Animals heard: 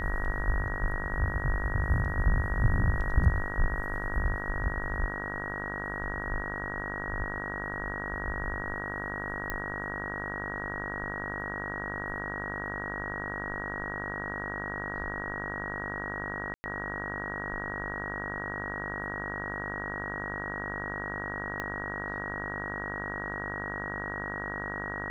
Canada Goose